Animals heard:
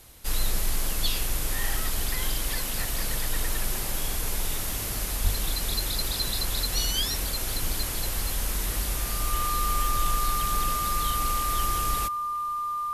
Erckel's Francolin, Hawaii Amakihi